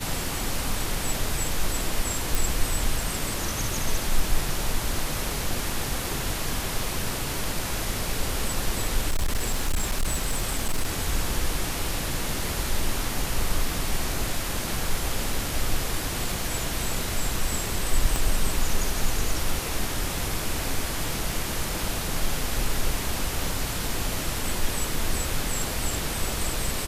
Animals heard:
Golden-crowned Kinglet